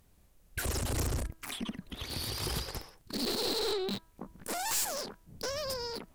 Something to create spider sounds from I hope